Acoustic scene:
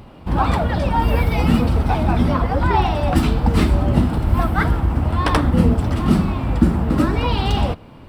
park